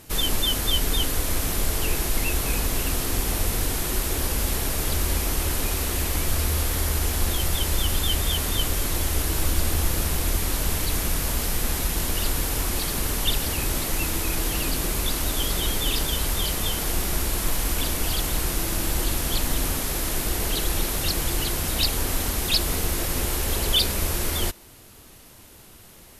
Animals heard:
Chinese Hwamei, House Finch